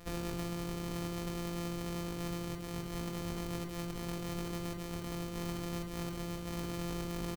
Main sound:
valve